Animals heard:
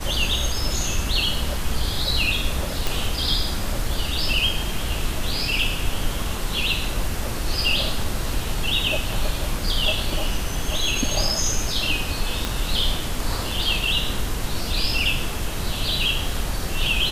Black-throated Green Warbler, Red-eyed Vireo